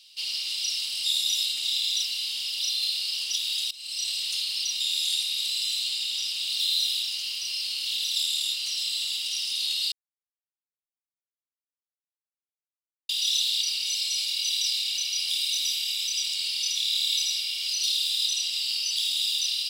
Fall Field Crickets - 1
Recording of fall field crickets (chirping/droning) on 10.6.2014 in the deep woods of East Texas - used a Tascam DR-680 recorder (Busman mod) with 2 Rode NT1A mics. Mics setup with 120°angle/21cm spacing, 6 feet above ground. Recorded 1am to 4am - fairly quiet except for highway traffic 2-3 miles away. Light breeze from direction of highway, which brought in traffic noise some. Download is smoother sounding, less brittle.
Technical:
EQ'd down distant traffic noise and wind, most everything from 1500 Hz and lower. Rolled off everything < 16 Hz. NT1A's tend to be a little bright, so also EQ'd opposite the mics' freq chart to smooth out sound better. Stereo width okay, no adjustment. Did EQ a couple of crickets down, mainly some loud ones closest to the mics. That made it easier to hear crickets with lower tones and those droning instead of chirping.
tascam-dr680, boykin-springs, forest-crickets, NT1A, crickets, fall-field-crickets, chirp, east-texas, chirping, field-crickets